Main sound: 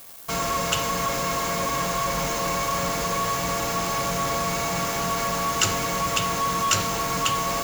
valve